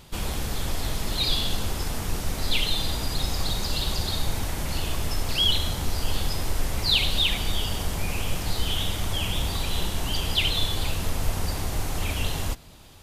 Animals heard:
Blue-headed Vireo, Ovenbird